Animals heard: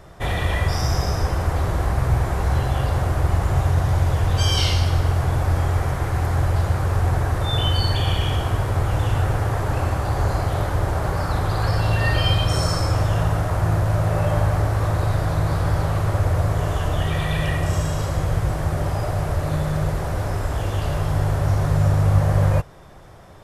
Blue Jay, Common Yellowthroat, Wood Thrush